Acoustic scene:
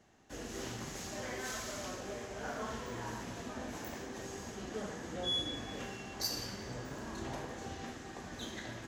subway station